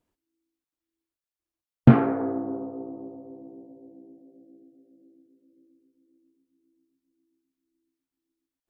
timpano, 64 cm diameter, tuned approximately to C#.
played with a yarn mallet, about 3/4 of the distance from the center to the edge of the drum head (nearer the edge).
drum, drums, flickr, hit, percussion, timpani